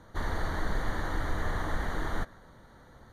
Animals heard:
Dark-eyed Junco